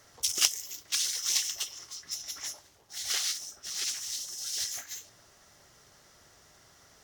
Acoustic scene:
kitchen